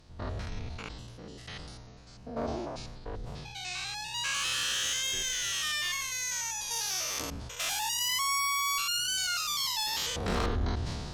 Door Squeak Close
My 100 year old pantry door opening and closing, recorded using an Olympus VN-6200PC digital voice recorder. This is an unedited file. It is very squeaky!
door, squeak, squeaky, squeaky-door